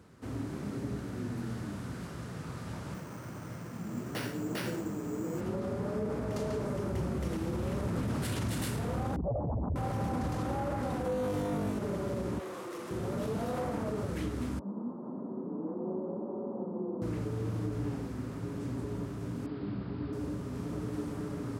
AMB Weather typhoon indoor wind howling windows slapingng 5'07''
Recording with my Zoom H4next.
Typhoon is very common in Taiwan in summer.
H4n, Typhoon